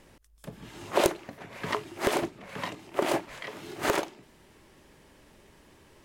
A cluttered drawer is being opened and closed very fast. Recorded with a Sony IC recorder.